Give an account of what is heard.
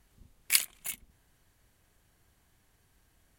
A person grabbing car keys.